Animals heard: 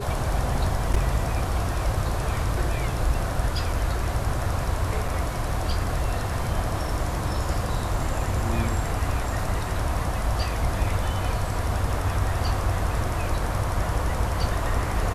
Blue Jay, Red-winged Blackbird